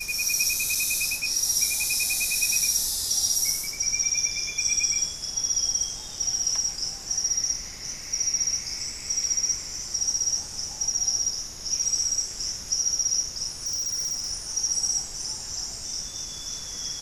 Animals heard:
Amazonian Grosbeak, Black-faced Antthrush, Buff-breasted Wren, Golden-crowned Spadebill, Plumbeous Antbird, Ruddy Pigeon, unidentified bird